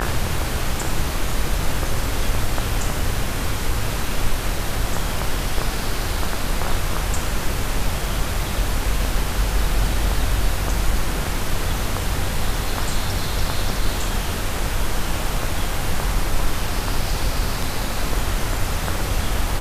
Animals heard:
Ovenbird, Pine Warbler